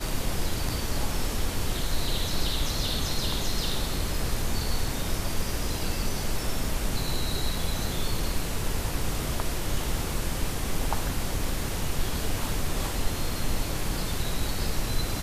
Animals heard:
Ovenbird, Winter Wren